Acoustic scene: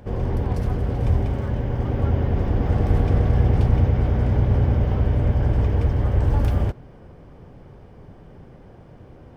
bus